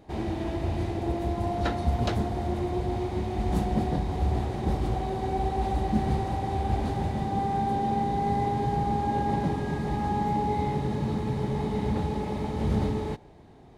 Tube - London - Train - Interior - Slow Down & Stop - Doors
London, Tube, Train, Underground